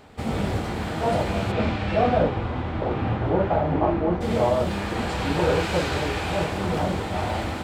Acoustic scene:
crowded indoor